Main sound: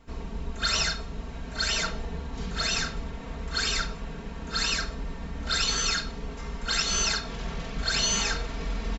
slide rail